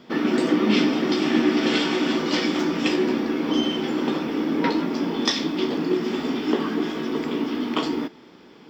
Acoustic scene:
park